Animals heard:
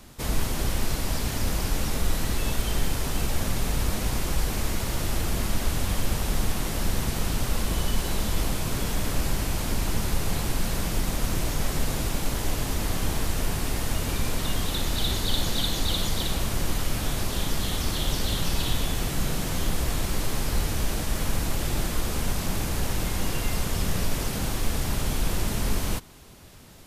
Hermit Thrush, Ovenbird